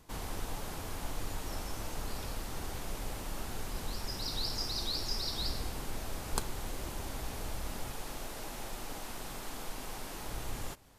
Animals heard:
Brown Creeper, Common Yellowthroat